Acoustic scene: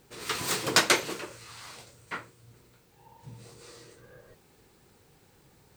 elevator